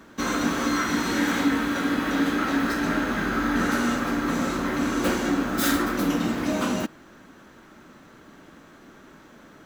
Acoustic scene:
cafe